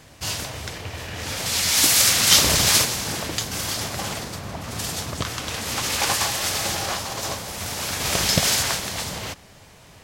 plastic car shetler flap4wide
plastic car tent shelter flap wide int, with car inside